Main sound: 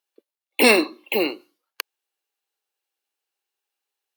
throat clearing